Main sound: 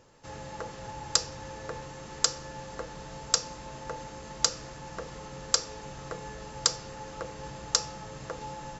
valve